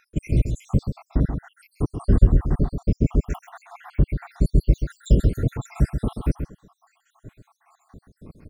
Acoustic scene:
car